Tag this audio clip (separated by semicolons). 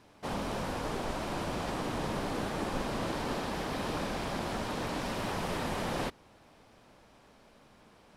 beach; field-recording; sea; waves